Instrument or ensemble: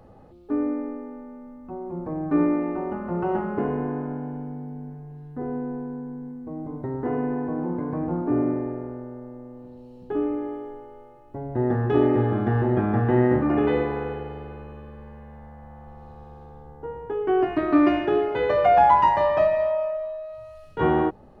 solo piano